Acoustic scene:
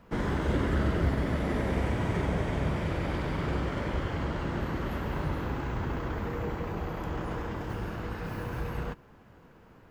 street